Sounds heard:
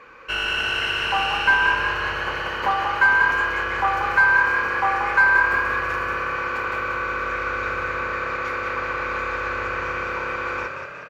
coffee machine, keyboard typing, phone ringing